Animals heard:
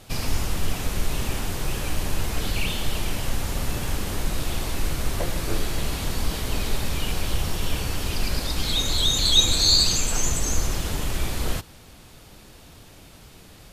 Black-and-white Warbler, Black-throated Blue Warbler, Black-throated Green Warbler, Ovenbird, Red-eyed Vireo